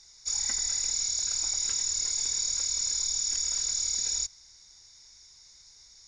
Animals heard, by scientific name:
Boana albopunctata